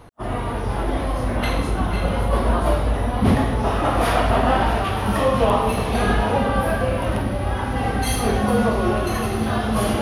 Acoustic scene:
cafe